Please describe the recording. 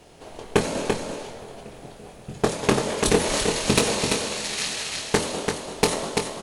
A series of short bangs and booms from a nearby firework display recorded from my attic room.
warfare, dynamite, fireworks, pyrotechnics, gunfire, bombs